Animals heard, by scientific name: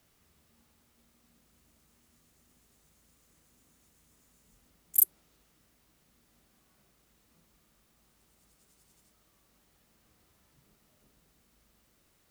Pholidoptera griseoaptera